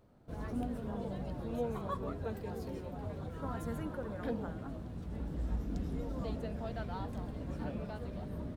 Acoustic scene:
subway